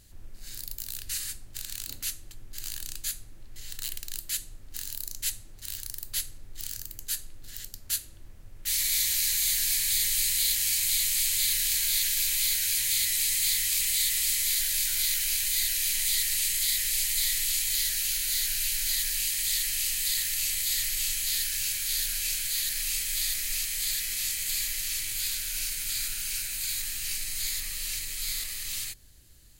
an obscene windup toy: the monkey pleasures itself when wound up. a crazy toy from some crazy friends, found in a Chinese shop. recorded with binaurals.